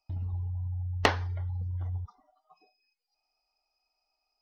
Foley- Face Punch #2
This a sound effect I made that I find actually quite well, considering I just started foley.
Hit, Punch, Face, Hard